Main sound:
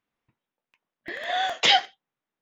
sneeze